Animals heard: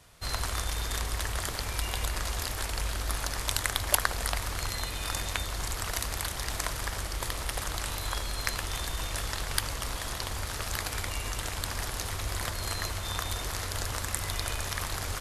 Black-capped Chickadee, Wood Thrush